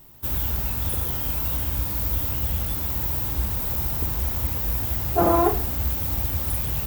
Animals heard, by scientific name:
Pholidoptera femorata